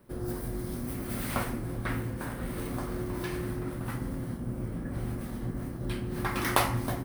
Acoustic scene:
elevator